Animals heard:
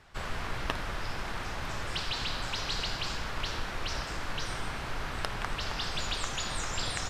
Blackburnian Warbler, Ovenbird, Wood Thrush